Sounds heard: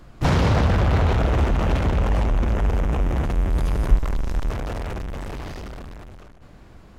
explosion